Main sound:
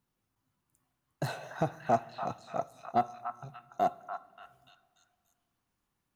laughter